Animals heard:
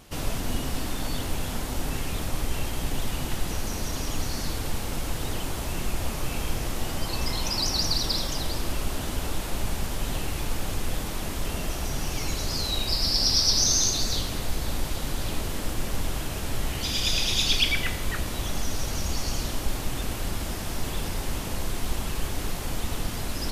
American Robin, Black-throated Blue Warbler, Chestnut-sided Warbler, Hermit Thrush, Yellow-rumped Warbler